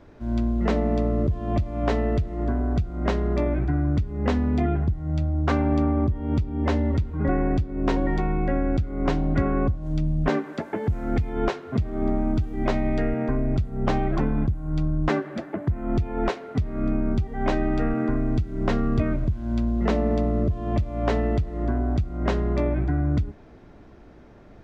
Lo-fi Music Guitar (Short version)
Track: 57/100
Genre: Lo-Fi
Been busy for a while because of my exams, now I'm back on track.
short, background, beat, synth, rhodes, guitar